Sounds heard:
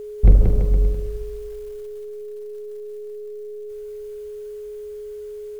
knock, slam, wood, door, domestic sounds and home sounds